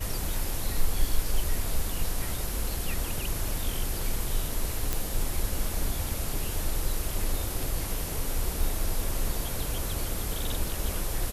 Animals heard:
Eurasian Skylark